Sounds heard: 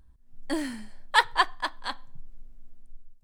chuckle and chortle, human voice, laughter